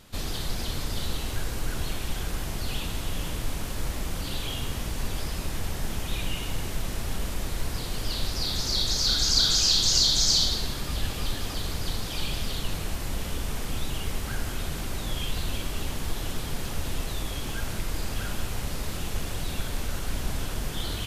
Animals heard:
American Crow, Blue Jay, Ovenbird, Red-eyed Vireo